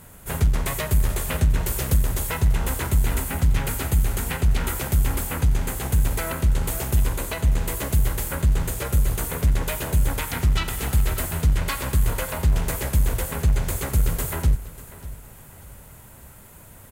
Distorted Tape techno
Old file recorded in VST Host, i have probably 1 hour long one, in my head it is a banger but...well..it is not
tape, oldschool, distorted